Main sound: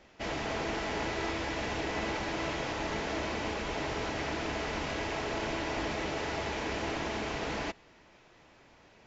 fan